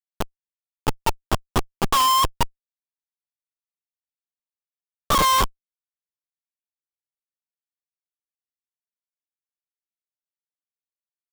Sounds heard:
chicken and rooster, fowl, livestock and farm animals and working animals, animal